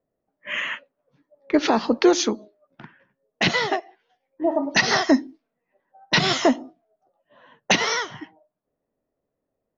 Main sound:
cough